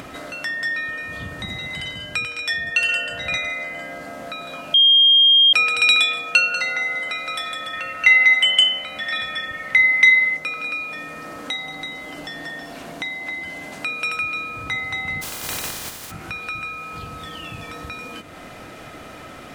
Garden chimes
Early March in South Yorkshire, close to the Moors of the Pennines. You may hear some of the wind noise as well as some of the garden birds in the background.
breeze, chimes, field-recording, rural-garden, sparrows